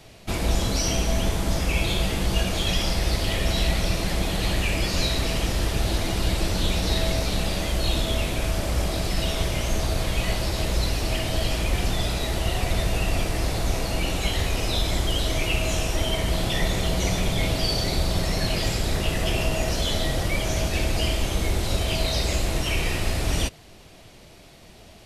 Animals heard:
Gray Catbird